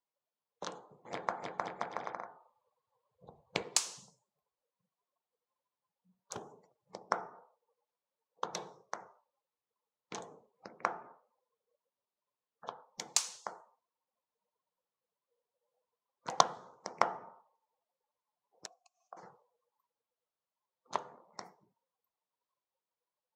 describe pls
Stove knob ignition light
igniting the stove using a knob
cooking, ignition, kitchen, knob, light, oven, stove